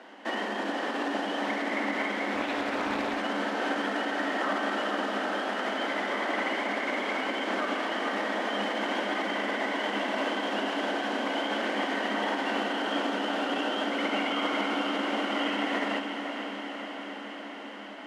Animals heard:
Canada Goose